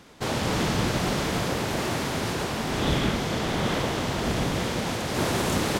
Storm on the coast. Wind and big waves.
Ouessant, Atlantic ocean, France 2020.
Recorded with Schoeps MS
Recorded on Sounddevice 633
4 different takes edited and mixed together